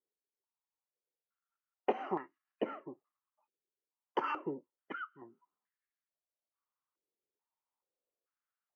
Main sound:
cough